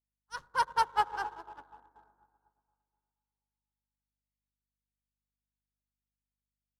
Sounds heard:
laughter, human voice